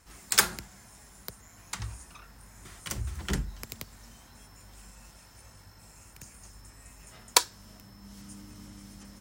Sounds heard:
door open close, light switch